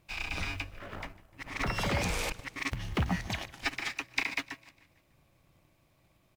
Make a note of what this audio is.
SoMaR BioTeK 99
Travel to the depths of Parallel Worlds to bring you these 100 sounds never heard before...
They will hear sounds of the flight of strange birds if they can be called that, of strangely shaped beings that emitted sounds I do not know where, of echoes coming from, who knows one.
The ship that I take with me is the Sirius Quasimodo Works Station, the fuel to be able to move the ship and transport me is BioTek the Audacity travel recording log Enjoy it; =)
PS: I have to give up the pills they produce a weird effect on me jajajajaja
from, Other, Sounds